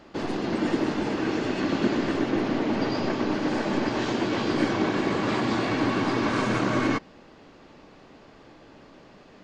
Freight Train Passing By
This is about 2 minutes total. It is of an approaching long freight train passing about 100 yards away in it's entirety. Train was doing around 45 mph. There are NO other background sounds, no traffic, no crossing alarms, no street noise, no airplanes, no people, etc. There are three diesel electric locomotives in the front, then about a mile of freight cars, then one diesel electric locomotive "pushing" from the rear (it almost sounds like a jet engine!). Recorded alongside the tracks in open west Texas desert! Recorded using a Panasonic DVX200 with a Rode shotgun mic & deadcat. Audio extracted from the video file.
locomotive, rail, passenger-train, railway, railroad, train